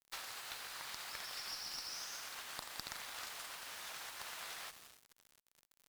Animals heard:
Black-throated Blue Warbler